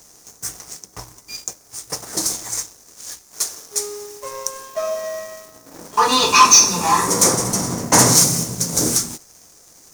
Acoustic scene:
elevator